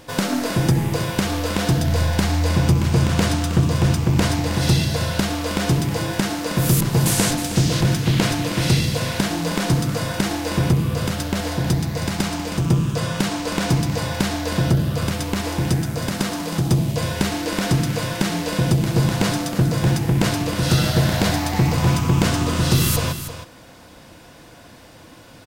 UF-Nervous Pursuit
Excited and aggressive piece of music. Made with Nlog PolySynth and B-step sequencer, recorded with Audio HiJack, edited with WavePad, all on a Mac Pro.